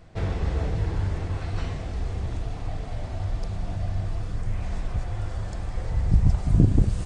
A field recording at Parliament station in Melbourne, Victoria. You can hear an Xtrapolis train depart